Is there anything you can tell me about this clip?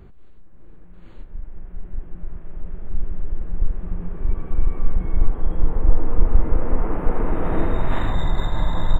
Growling Build up, Key tone end
A gradual growling bea with a deep tone to a scattered high note ending.